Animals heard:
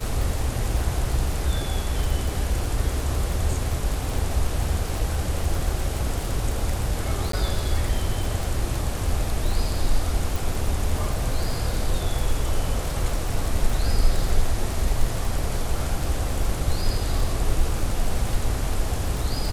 Black-capped Chickadee, Eastern Phoebe